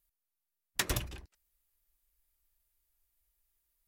An office door closing.
close, closing, door, office